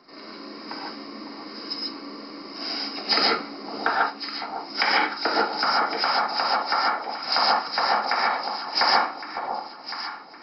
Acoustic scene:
kitchen